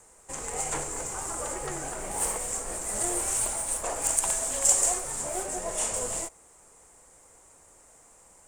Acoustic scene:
crowded indoor